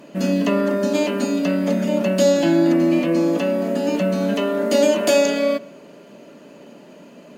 String eckoz
Uneek guitar experiments created by Andrew Thackray